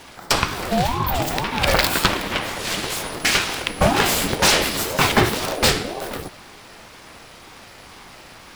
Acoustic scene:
elevator